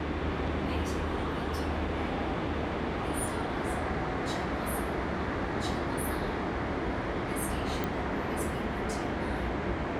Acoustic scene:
subway